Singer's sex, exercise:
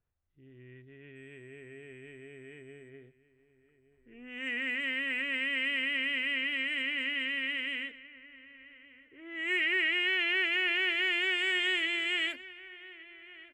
male, long tones